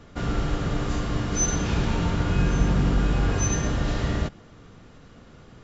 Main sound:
valve